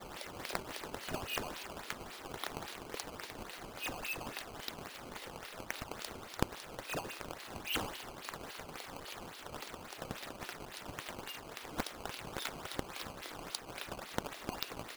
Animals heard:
Iiwi